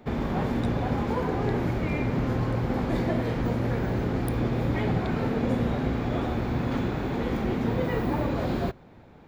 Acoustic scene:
subway station